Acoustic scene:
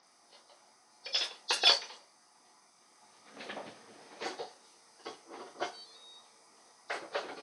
kitchen